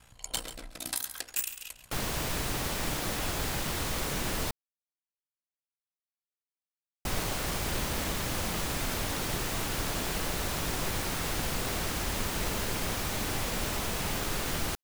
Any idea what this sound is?
A quarter is inserted into the coin slot then lands in the coin return.